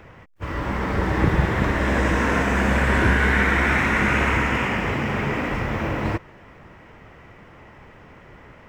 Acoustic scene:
street